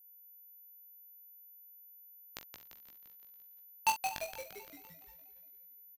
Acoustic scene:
residential area